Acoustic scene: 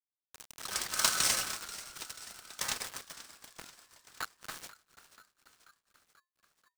kitchen